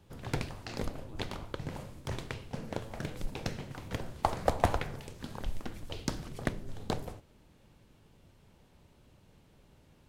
Steps - walk
6 people walking in circles around a the microphone. Recording done at floor level.
Sounds produced and recorded by students of MM. Concepcionistes in the context of ESCOLAB activity at Universitat Pompeu Fabra (Barcelona).
Recorded with a Zoom H4 recorder.